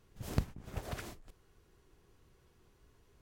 Cloth, Bedding, brush, sweep, back and forth-011
The sound of a blanket or sheet being moved tumbled or manipulated
bedding, brush, cloth, sweep